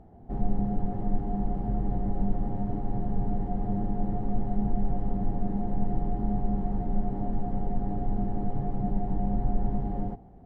Noisy-Cooler mono
Field recording of a Cooler. Neumann KMi83 omni, Fostex FR2.